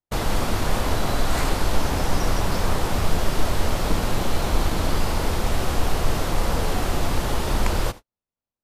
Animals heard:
Black-throated Blue Warbler, Chestnut-sided Warbler